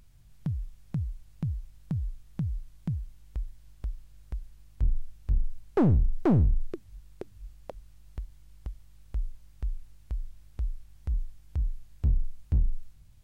Monotron Drums
Drum made by a Monotron.